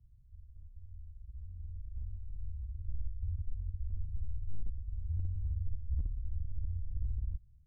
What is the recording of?
A creepy ambiance I made in Audacity.
horror, ambiance, creepy, scary, spooky